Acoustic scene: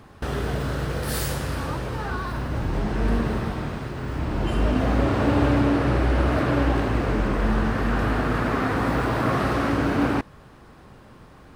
residential area